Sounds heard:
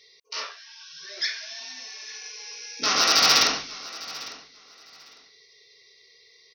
drill, power tool, tools